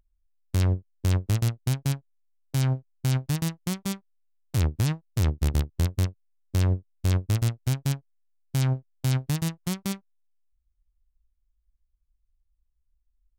Freeze 1-Bass-Gekko-1
A short phat loop-able bass line.
bassline, short, loop